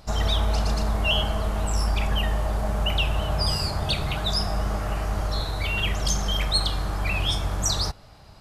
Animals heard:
Gray Catbird